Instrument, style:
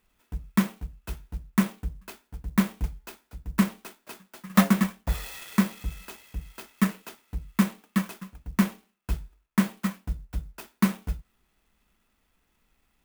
drum kit, rock